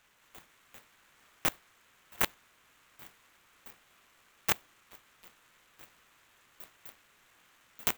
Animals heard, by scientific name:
Poecilimon zimmeri